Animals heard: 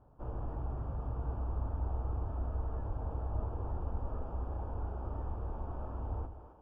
Canada Goose